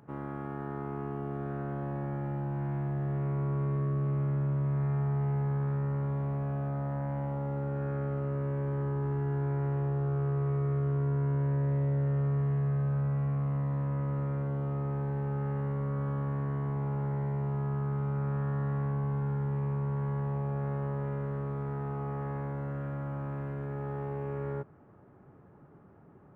French Linear Brass Waveform Stereo C#2
Stereo brass waveform recorded with analog synthesizer. It sounds like linear synthesis in style of French pop.